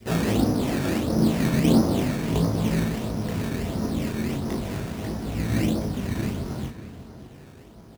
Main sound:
rain